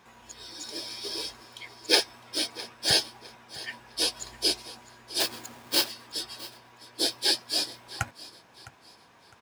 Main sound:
sniff